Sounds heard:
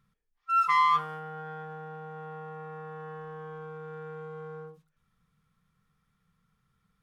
wind instrument and woodwind instrument, musical instrument, music